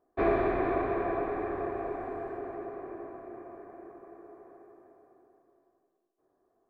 atmospheric noise loads of re verb
techno, atmosphere